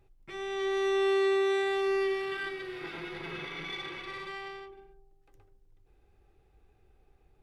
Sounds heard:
bowed string instrument, musical instrument, music